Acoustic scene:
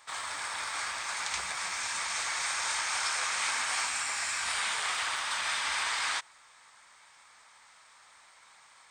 street